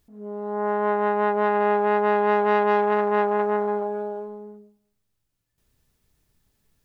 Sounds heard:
brass instrument, musical instrument, music